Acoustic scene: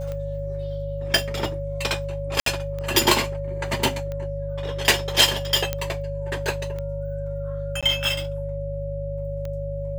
kitchen